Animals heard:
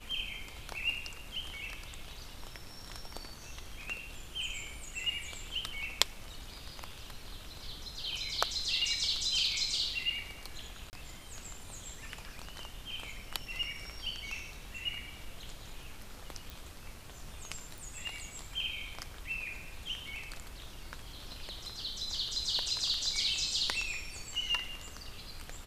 American Robin, Black-throated Green Warbler, Blackburnian Warbler, Ovenbird, Red-eyed Vireo